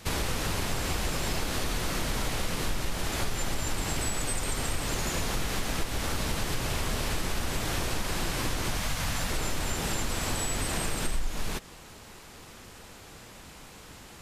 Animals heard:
Golden-crowned Kinglet